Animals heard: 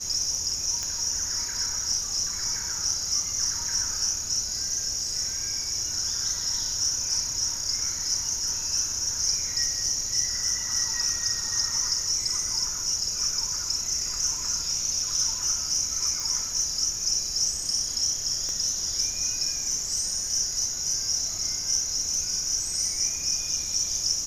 Black-faced Antthrush, Dusky-capped Flycatcher, Dusky-capped Greenlet, Fasciated Antshrike, Hauxwell's Thrush, Thrush-like Wren, Undulated Tinamou, unidentified bird